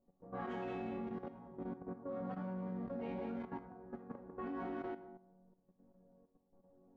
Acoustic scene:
cafe